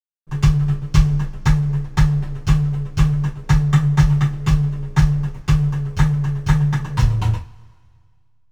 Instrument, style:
drum kit, jazz